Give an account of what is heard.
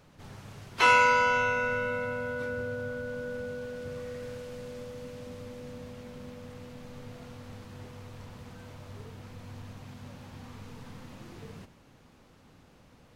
Kerkklok Mendonk
This is a recording of the churchbell of Mendonk striking 3:30PM. It was recorded from the graveyard. On the background you can hear some passers-by.
This recording was made with a Sanken CS3e on a Roland R-26.